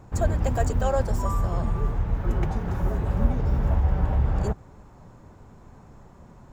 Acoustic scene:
car